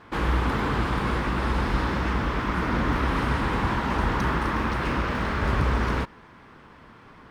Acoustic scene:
street